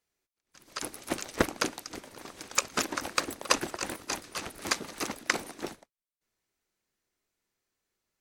A soldier running with his gear through an open field.
sound, sfx, soundeffect